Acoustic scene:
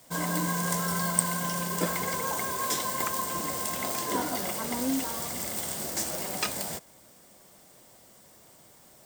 restaurant